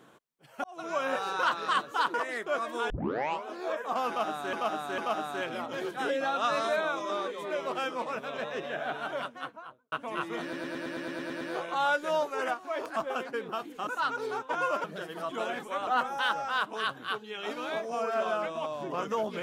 WALLA loud group cries of approval and joy
Group cries of approval and happiness. (unused material from a studio French dubbing session)